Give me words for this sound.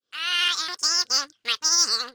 minion taunt 2
A taunting voice that sings "I am the Champion, my friend!" but hardly understandable. Too sweet!
fun, voice